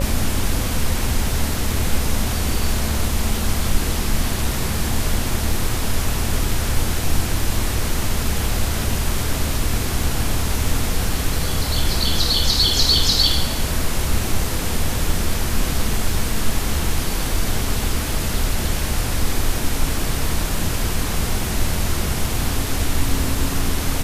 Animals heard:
Black-throated Green Warbler, Ovenbird